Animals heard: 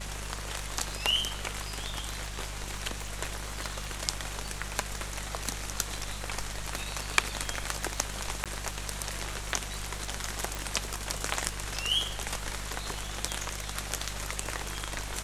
Iiwi